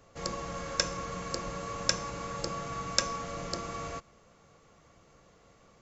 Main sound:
valve